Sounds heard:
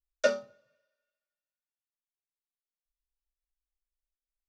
cowbell, bell